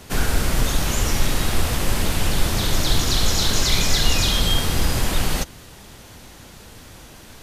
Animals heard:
American Crow, Black-capped Chickadee, Ovenbird, Swainson's Thrush